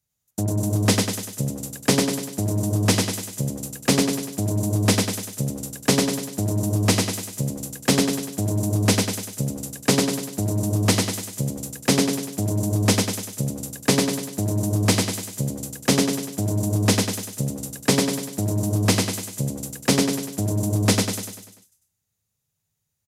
Bass loops 046 with drums long loop 120 bpm
hop, hip, loops, drum-loop, funky, drum, loop, groove, groovy, rhythm, bpm, onlybass, bass, 120bpm, 120, percs, drums, dance, beat